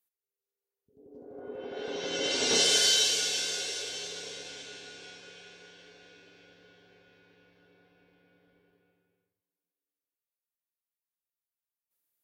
cymbal roll loud
Crescendo roll from soft to loud on 19" crash cymbal with mallets
cymbal, loud, cymbal-roll